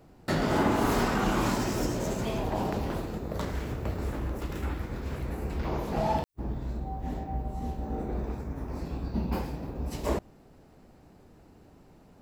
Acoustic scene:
elevator